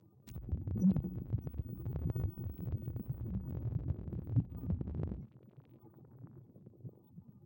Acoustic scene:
elevator